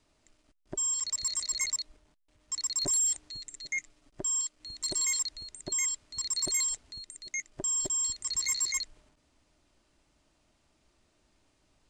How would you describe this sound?
Great kazoo pointed at folder with the pack: Mc Donalds Happy Meal Handheld Electronic NBA Game Sounds by AMPUL, tried to select remix only showed latest uploads and downloads?